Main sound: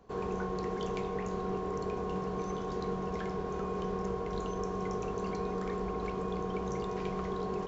pump